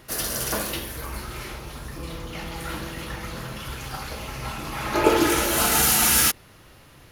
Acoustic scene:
restroom